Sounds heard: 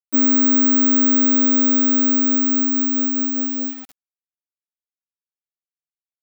wind instrument and woodwind instrument, musical instrument, music